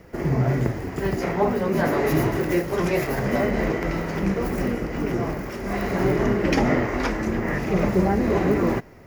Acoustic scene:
crowded indoor